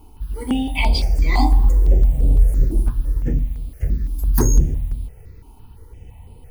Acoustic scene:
elevator